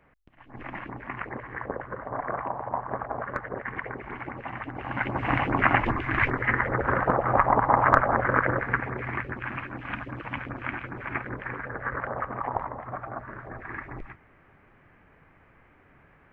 A small recording of a pot with spaghetti noodles boiling inside. This version is used with a wah and phaser effect to make it sound similar to a washing machine.